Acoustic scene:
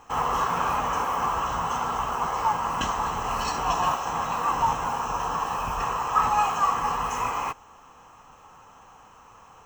park